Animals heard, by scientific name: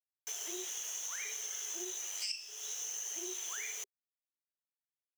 Dendropsophus minutus, Leptodactylus fuscus, Leptodactylus labyrinthicus